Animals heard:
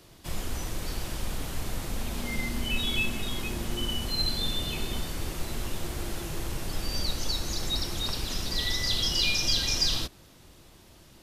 Eastern Wood pewee, Hermit Thrush, Indigo Bunting, Ovenbird